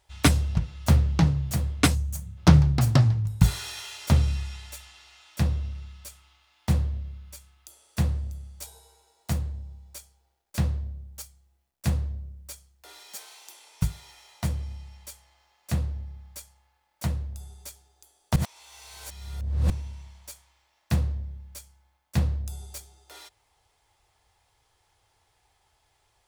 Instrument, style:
drum kit, rock